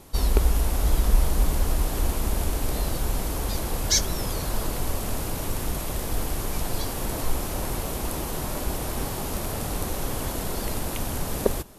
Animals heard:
Hawaii Amakihi, Hawaiian Hawk